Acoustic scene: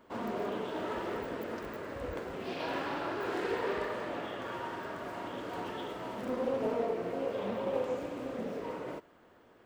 subway station